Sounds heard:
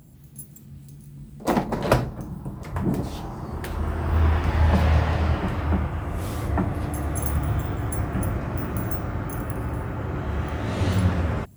keychain, window open close